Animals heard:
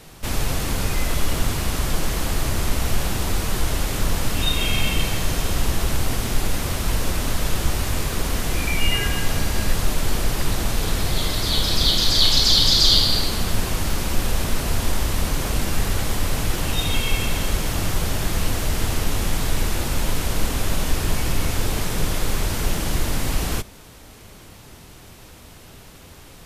Ovenbird, Wood Thrush